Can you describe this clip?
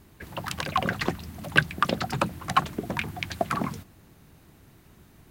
Soutuvene, liplatus venettä vasten / Rowing boat, wooden, small waves lapping against the boat, holding still on a lake when fishing, autumn
Puinen vene, puuvene paikoillaan järvellä, kalassa, syksy. Pienet aallot liplattavat venettä vasten.
Paikka/Place: Suomi / Finland / Vihti, Jokikunta
Aika/Date: 01.10.1987